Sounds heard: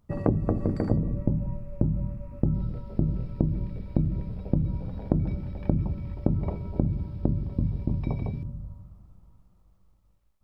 wind chime, chime, bell